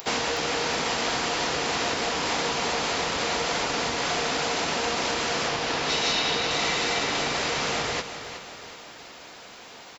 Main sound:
fan